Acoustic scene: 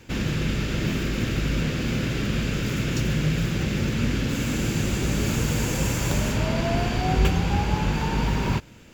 subway